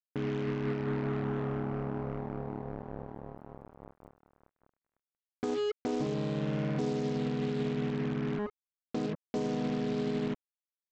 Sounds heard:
piano, keyboard (musical), musical instrument, music